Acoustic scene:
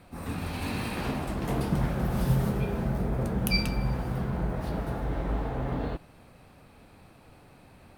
elevator